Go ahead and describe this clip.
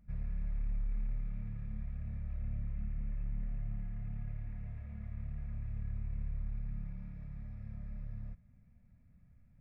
Horror music to play on the background of horror themed projects. created by using a synthesizer and Recorded with MagiX studio.